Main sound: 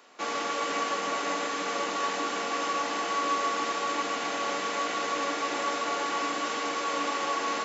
fan